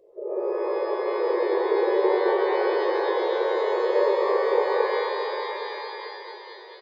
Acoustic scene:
subway station